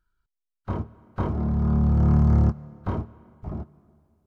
cello-1-Tanya v
short loop .made in cubase
cello, domain, strings, public, dark, sample